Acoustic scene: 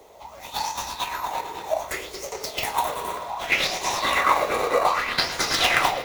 restroom